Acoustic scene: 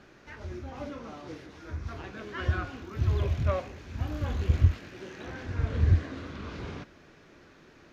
residential area